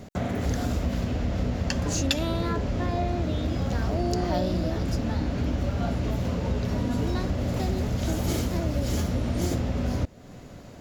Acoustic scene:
restaurant